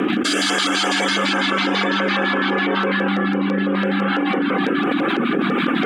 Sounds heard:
crash cymbal, cymbal, percussion, musical instrument, music